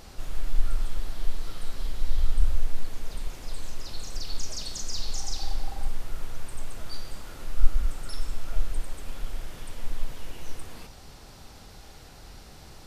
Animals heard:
American Crow, American Robin, Hairy Woodpecker, Ovenbird